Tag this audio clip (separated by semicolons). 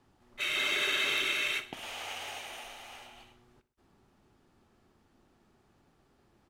liking; gas